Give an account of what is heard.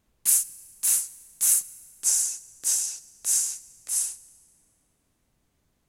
Hats 01 straight
beatbox, bfj2, dare-19, hat, hit